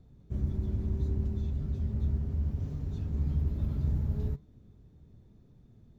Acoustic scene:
bus